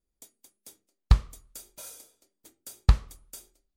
Reggae drum loops
drum, reggae